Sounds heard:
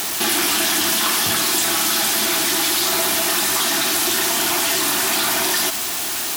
toilet flushing